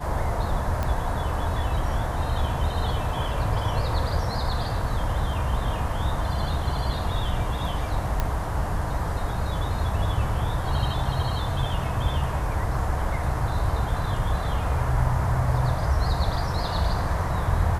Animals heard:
Common Yellowthroat, Veery